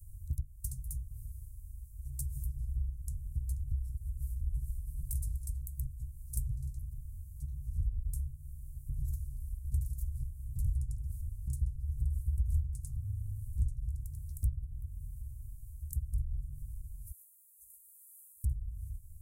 Attic Door Springs 2 (climbing the ladder)
The springs on this ceiling door were super metallic so I wanted to record them, sorry for any time I touch the mic!
metal, close, wood, foley, wooden, attic, thump, door, resonant, springs, squeak, open, metallic, creak